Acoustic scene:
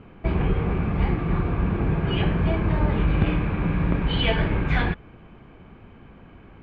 subway